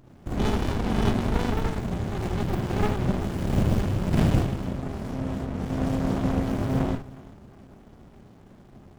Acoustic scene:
bus